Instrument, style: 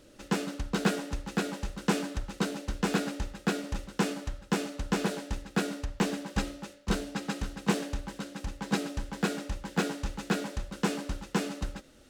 drum kit, country